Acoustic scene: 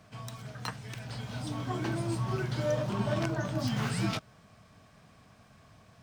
restaurant